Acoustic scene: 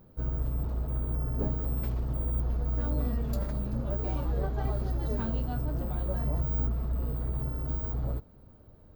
bus